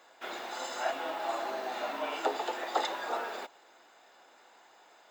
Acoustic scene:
cafe